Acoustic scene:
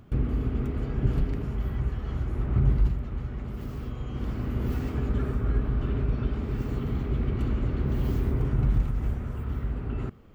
car